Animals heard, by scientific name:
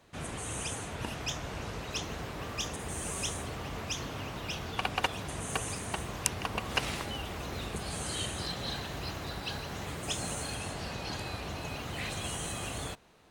Yoyetta cumberlandi